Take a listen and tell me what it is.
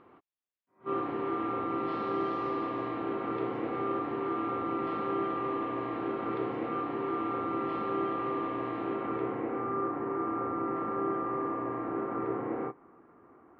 MITSUBISHI IMIEV electric car IDLE hum
electric car IDLE hum
car, electric, hum